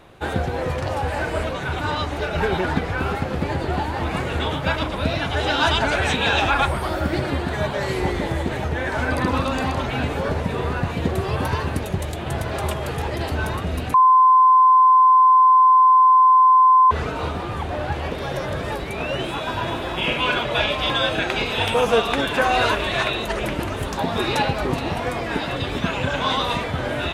domingo familiar por la educacion 08 - canticos varios
ahora guacho el pueblo se organiza
el que no salta es infiltrado
esta cancion no rima, no importa, estoy contento
de fondo rosa espinoza
recital, crowd, park, santiago, chile, estudiantil, ohiggins, familiar, educacion, movimiento, publico, domingo, parque